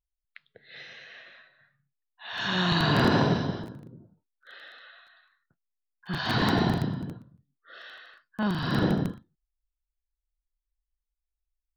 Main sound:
sigh